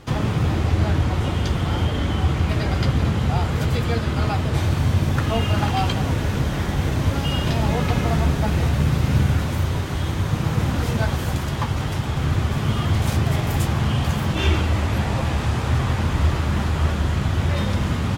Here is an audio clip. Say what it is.
Sound of air pump at a gas station
Sound of an air pump at a gas station (often known as a petrol bunk or a petrol pump locally) in Bengaluru, Karnataka state, India in a winter evening.
air-pump, Bengaluru, bengaluruconfinementsoundscape, gas-station, India, Karnataka